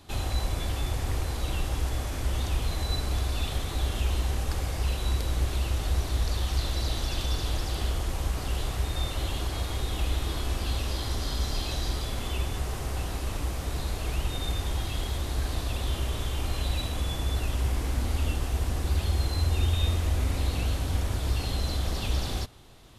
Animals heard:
Black-capped Chickadee, Ovenbird, Red-eyed Vireo, Veery